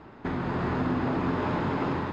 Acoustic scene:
street